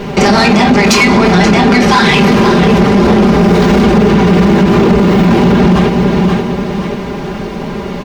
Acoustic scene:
subway